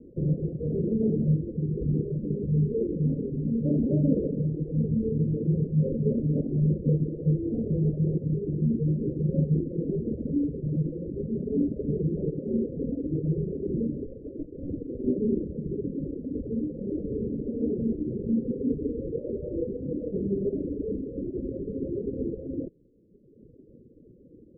Ranting Guy With Saxophone
Underground subway platform recording. A man is ranting and making guttural noises for the first half. Someone audibly tells him "go home", and the man lets out a final gawp. As he leaves, a street performer with saxophone mockingly plays some Bach.
Recorded with an Edirol R-09.
subway, howling, male, field-recording